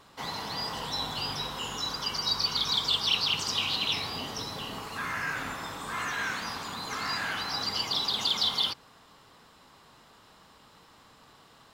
Dawn Chorus Scotland
A recording of the dawn chorus on an Olympus LS-5 digital audio recorder. Recording made on a small camp site in Arrochar Argyll 01/05/13.
birdsong, dawn-chorus, scotland